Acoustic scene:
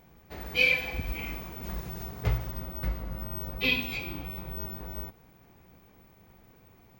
elevator